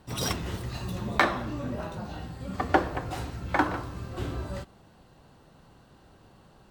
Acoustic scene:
restaurant